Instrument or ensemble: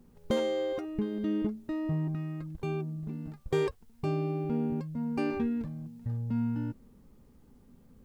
acoustic guitar